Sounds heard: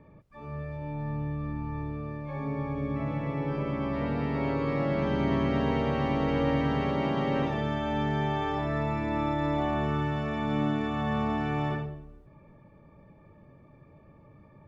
organ, keyboard (musical), musical instrument, music